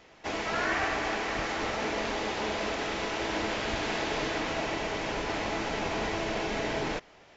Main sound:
fan